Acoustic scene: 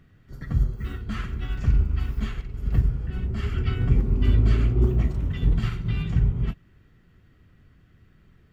car